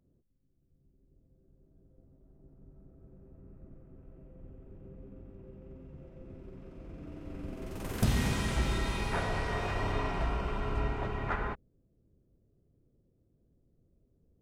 Horror Movie Cue
A sound cue I designed in FL Studio using Omnisphere 2 and 3rd-party VSTs. Best used during a suspenseful/dramatic moment in a movie or video game.